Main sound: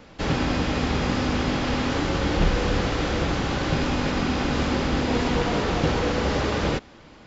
slide rail